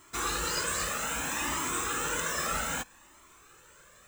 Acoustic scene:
park